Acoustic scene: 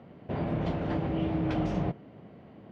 bus